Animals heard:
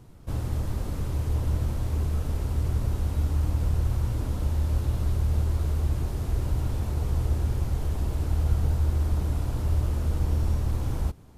Black-throated Green Warbler